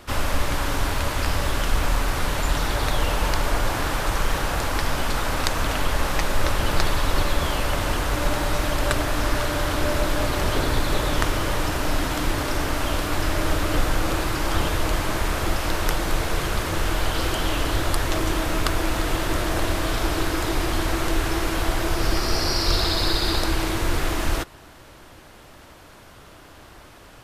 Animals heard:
Pine Warbler, Unknown